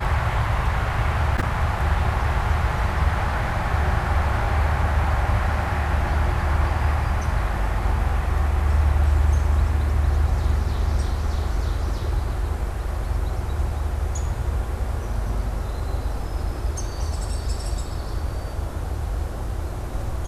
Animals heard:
Downy Woodpecker, Ovenbird